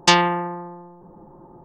Plucked
Guitar
Single-Note
Guitar, Plucked, Single-Note